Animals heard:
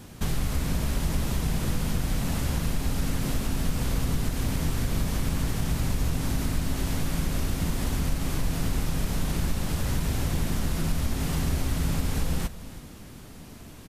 Mourning Dove